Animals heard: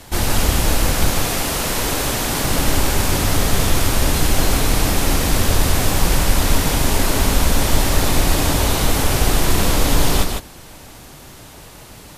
Ovenbird